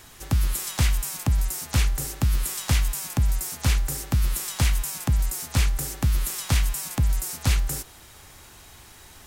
clubgroove1-4 bars
The sound are being made with VST Morphine,Synplant,Massive and toxic biohazzard.
club, dance, Glubgroove, house, loop, music, samples, techno, trance